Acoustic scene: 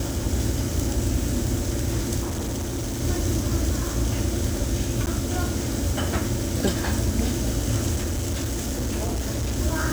restaurant